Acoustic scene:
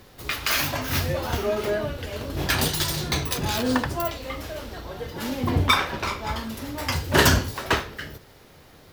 restaurant